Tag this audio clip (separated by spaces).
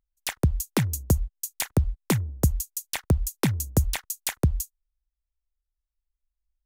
loop drum